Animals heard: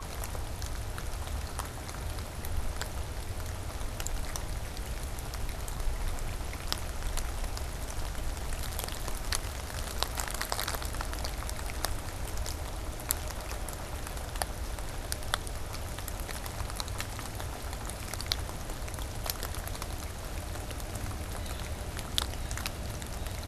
Blue Jay